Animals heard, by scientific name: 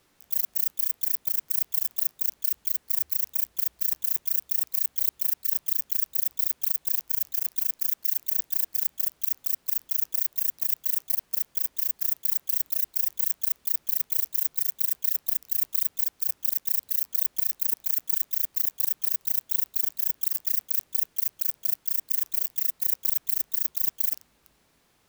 Vichetia oblongicollis